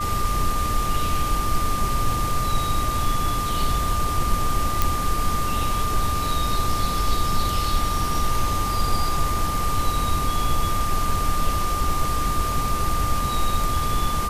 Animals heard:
Black-capped Chickadee, Black-throated Green Warbler, Blue-headed Vireo, Ovenbird